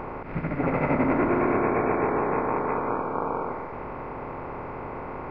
A self-made evil laughter of a fictional monster/hound I ever had a nightmare about.